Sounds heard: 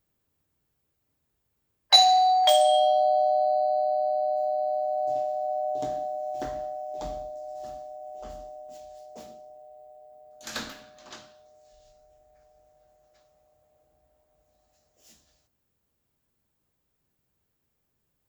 bell ringing, door open close, footsteps